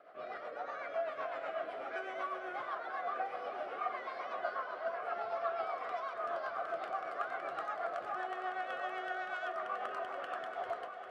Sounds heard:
crowd, human group actions